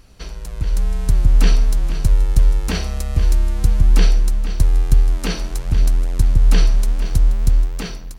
when hip_hop was real and rough.3
created in reason..........bass.......and beat.